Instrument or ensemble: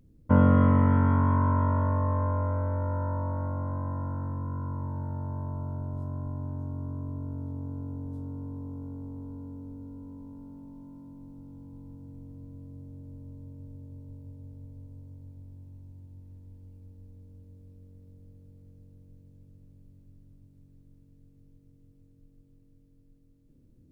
grand piano